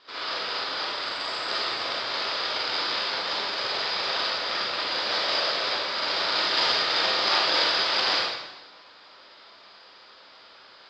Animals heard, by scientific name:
Tettigonia cantans